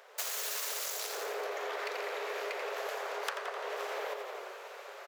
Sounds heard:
microwave, running water